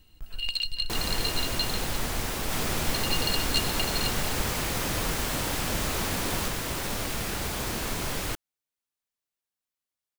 Ice rattling in a shaken glass, recorded with a stereo microphone